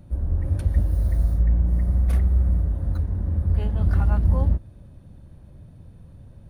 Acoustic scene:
car